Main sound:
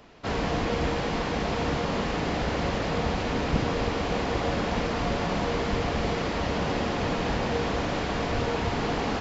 fan